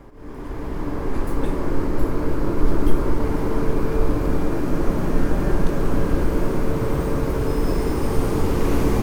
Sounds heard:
train, rail transport, vehicle